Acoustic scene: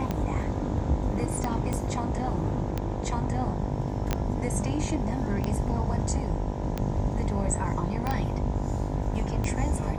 subway